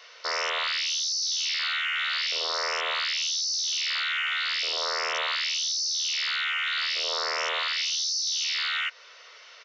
quantum radio snap118
Experimental QM synthesis resulting sound.